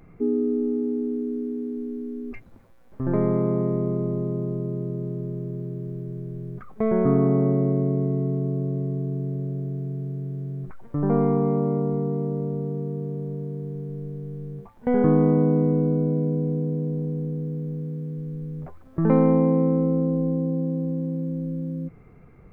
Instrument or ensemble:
electric guitar